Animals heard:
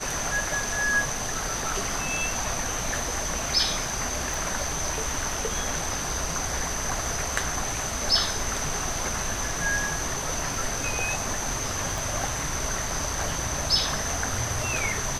unidentified bird